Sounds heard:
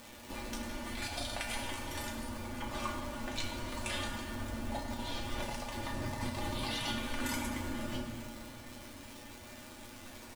dog, domestic animals and pets, animal